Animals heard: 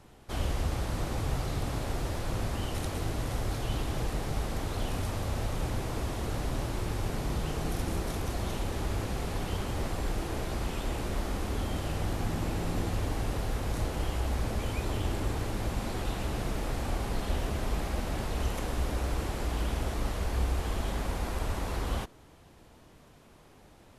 Red-eyed Vireo